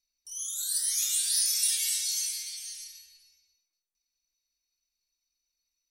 chimes 3+sec gliss up
Rising glissando on LP double-row chime tree. Recorded in my closet on Yamaha AW16-G using a cheap Shure mic.
chimes, glissando, orchestral, percussion, wind-chimes, windchimes